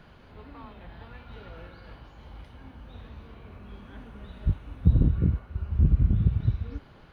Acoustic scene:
residential area